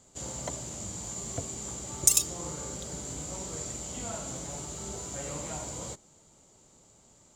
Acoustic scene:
cafe